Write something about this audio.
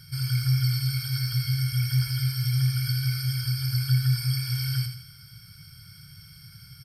Result of a Tone2 Firebird session with several Reverbs.
dark, reverb